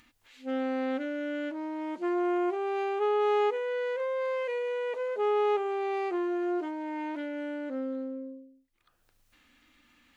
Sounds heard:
wind instrument and woodwind instrument, musical instrument, music